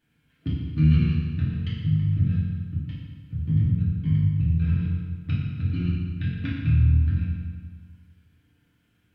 Fminor Funk BassGroove 100bpm
F Minor Funk Bass Groove
70, Ableton-Bass, Ableton-Loop, Bass, Bass-Groove, Bass-Loop, Bass-Recording, Bass-Sample, Bass-Samples, Beat, BPM, Compressor, DR-Strings, Drums, Fender-Jazz-Bass, Fender-PBass, Funk, Funk-Bass, Funky-Bass-Loop, Groove, Hip-Hop, Jazz-Bass, Logic-Loop, Loop, Loop-Bass, New-Bass, s, s-Jazz-Bass, Soul